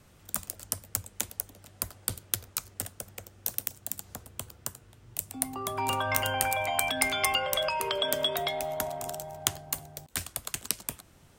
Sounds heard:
keyboard typing, phone ringing